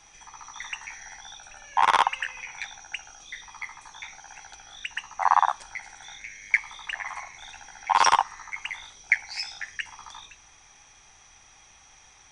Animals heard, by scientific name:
Dendropsophus minutus, Leptodactylus podicipinus, Phyllomedusa sauvagii, Pithecopus azureus